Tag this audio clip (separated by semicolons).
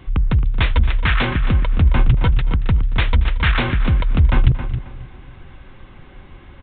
101bpm; beat; boss; cheap; distortion; drum; drum-loop; drums; engineering; eq10; equalizer; loop; machine; md2; Monday; mxr; operator; percussion-loop; PO-12; pocket; rhythm; teenage